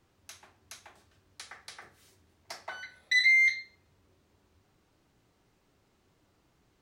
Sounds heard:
microwave